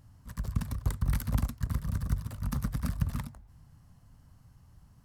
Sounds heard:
computer keyboard, typing, domestic sounds and home sounds